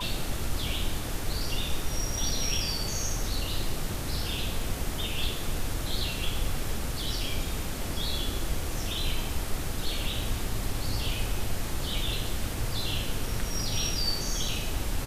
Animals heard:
Black-throated Green Warbler, Red-eyed Vireo